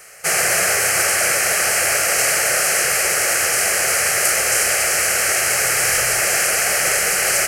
Heavy Rain from Front Porch
Stereo recording of the sound of heavy rain recorded from the front porch of an urban row-home.